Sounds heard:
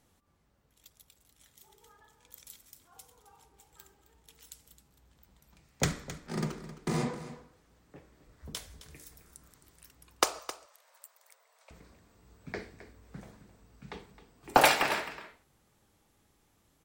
footsteps, keychain, light switch